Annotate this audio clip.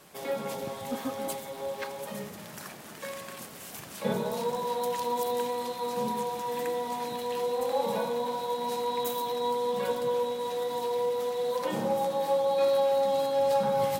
Asakusa religious cerimony, Tokyo, Japan